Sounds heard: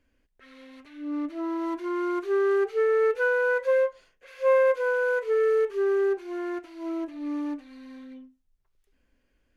wind instrument and woodwind instrument, musical instrument, music